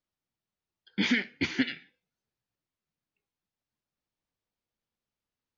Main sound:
throat clearing